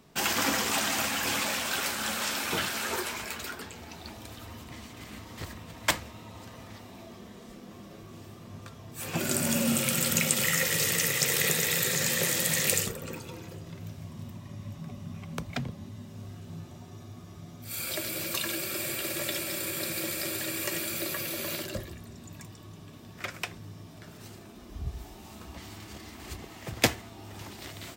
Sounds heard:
running water, toilet flushing